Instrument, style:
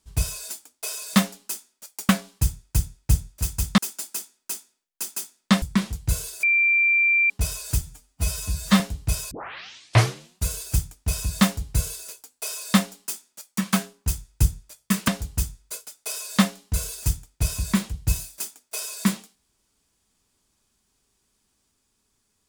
drum kit, hiphop